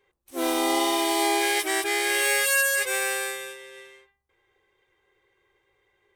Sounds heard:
harmonica, musical instrument, music